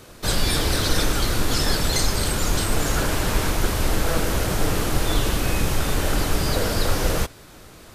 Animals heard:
Black-throated Blue Warbler, Blackburnian Warbler, Blue-headed Vireo, Red Squirrel